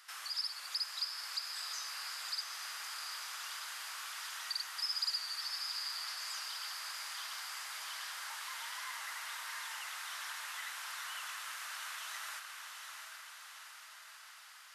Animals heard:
Tropical Kingbird